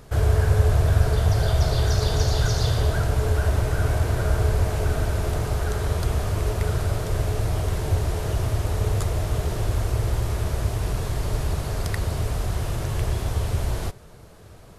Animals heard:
American Crow, Ovenbird